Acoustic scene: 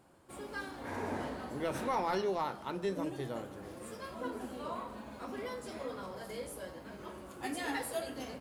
cafe